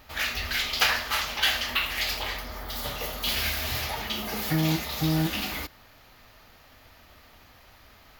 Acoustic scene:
restroom